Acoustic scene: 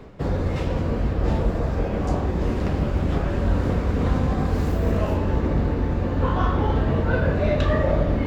crowded indoor